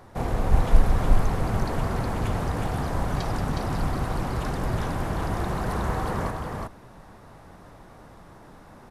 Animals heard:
Common Grackle